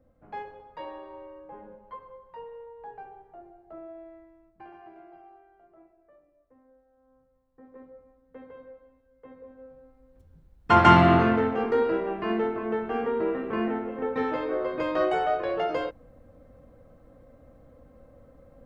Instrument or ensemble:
solo piano